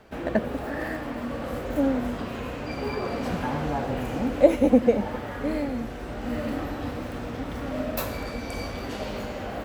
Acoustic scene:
subway station